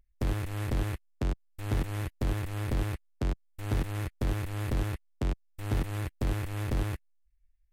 Electro Síncopa media
Ritmo métrica binaria de 4 pulsos y 4 compases. El sonido agudo marca la síncopa.
Síncopa --> 3
Binary metric rhythm of 4 pulses and 4 compasses. The high sound marks the syncopation.
Syncope --> 3